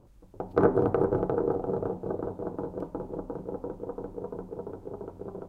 the noise of one pebble rolling rhythmically on another. PCM M10 recorder, internal mics